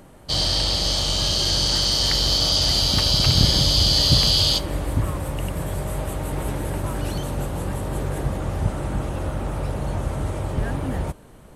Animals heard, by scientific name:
Psaltoda plaga